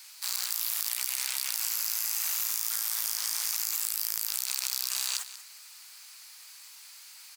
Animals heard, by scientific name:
Stenobothrus rubicundulus